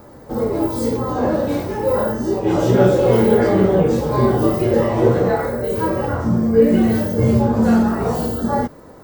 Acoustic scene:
crowded indoor